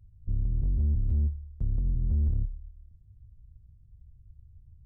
90 Subatomik Bassline 07
fresh rumblin basslines-good for lofi hiphop
atomic, bassline, series, electro, free, grungy, loop, hiphop, sound